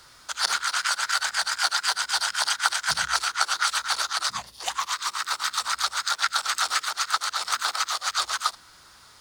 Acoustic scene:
restroom